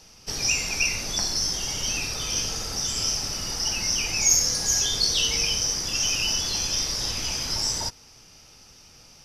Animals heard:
Buff-throated Saltator, Undulated Tinamou